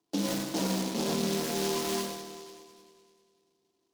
Stereotypical drama sounds. THE classic two are Dramatic_1 and Dramatic_2 in this series.
cinema, cinematic, drama, dramatic, dun-dun-dun, film, movie, orchestral, suspense, tension